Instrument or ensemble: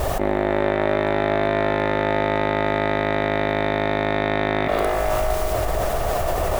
accordion